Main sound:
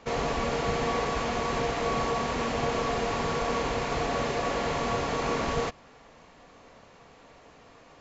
fan